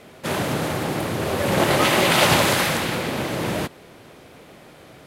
waves beach small-surf saranda
Field recording of a beach in Saranda 2010. Small to medium surf, waves lapping on beach, ambiance. Recorded with Zoom H4n.